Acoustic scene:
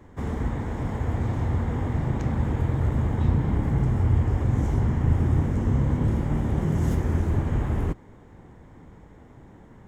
residential area